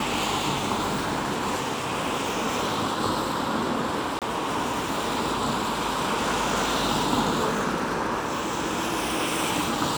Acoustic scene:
street